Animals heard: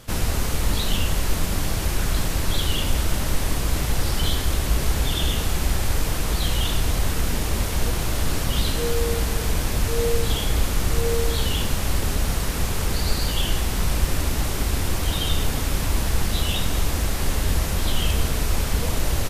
Mourning Dove, Red-eyed Vireo